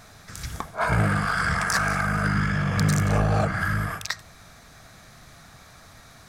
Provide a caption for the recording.
One of the "Bull" sounds I used in one play in my theatre.